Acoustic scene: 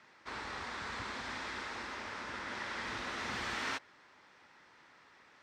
street